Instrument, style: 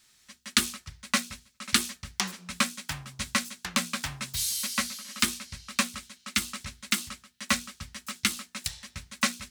drum kit, neworleans